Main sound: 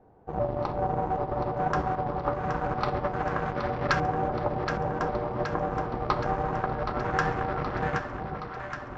valve